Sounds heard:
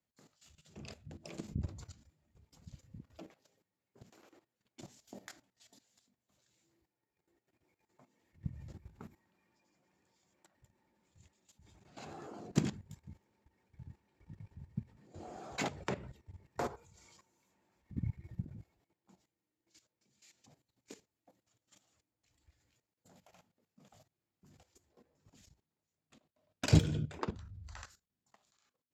door open close, footsteps, wardrobe drawer open close